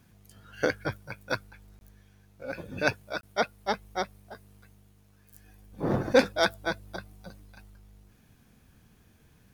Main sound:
laughter